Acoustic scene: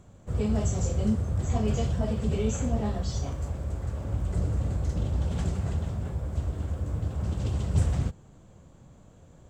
bus